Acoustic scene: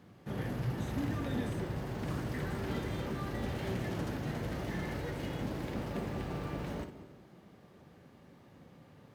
bus